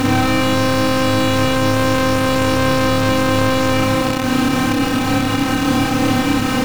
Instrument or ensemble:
contrabass